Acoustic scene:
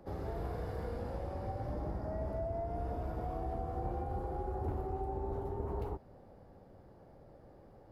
bus